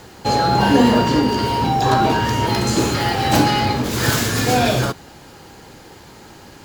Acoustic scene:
restaurant